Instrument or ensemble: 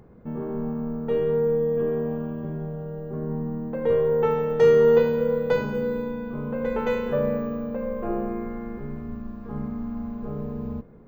solo piano